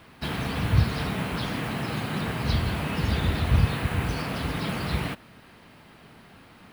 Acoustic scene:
park